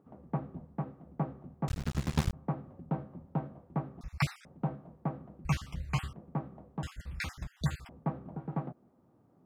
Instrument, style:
drum kit, punk